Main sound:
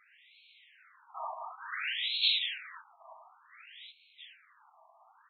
sniff